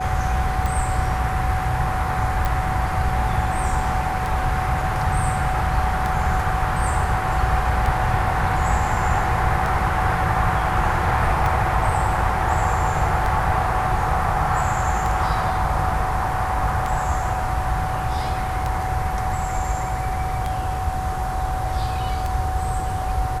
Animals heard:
Gray Catbird, Northern Cardinal, unidentified bird